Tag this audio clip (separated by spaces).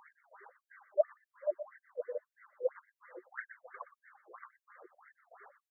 A320 airbus airplane belt cabin chime ding field-recording interphone seat seatbelt sign